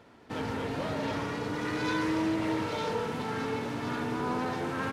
Recording made from the paddock area of Anglesey Race Circuit, North Wales. Made using a Zoom H4N.